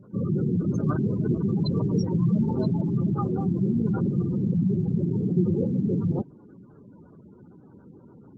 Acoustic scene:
subway